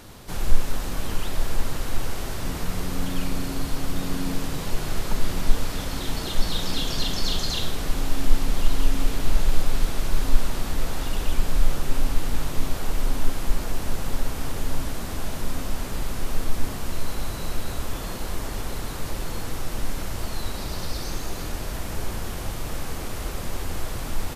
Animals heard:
Black-throated Blue Warbler, Ovenbird, Red-eyed Vireo, Winter Wren